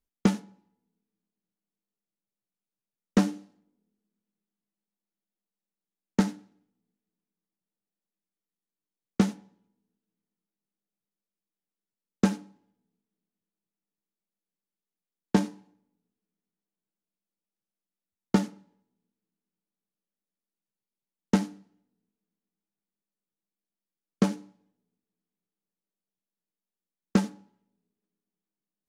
recording of a snare drum